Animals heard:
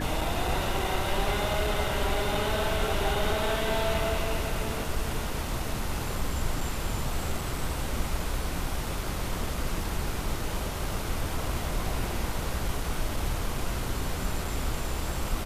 Golden-crowned Kinglet